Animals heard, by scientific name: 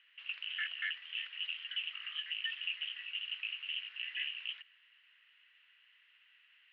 Boana bischoffi, Sphaenorhynchus surdus